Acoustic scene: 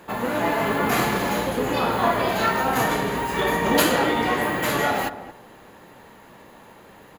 cafe